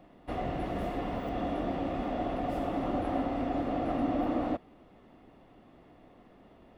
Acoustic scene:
subway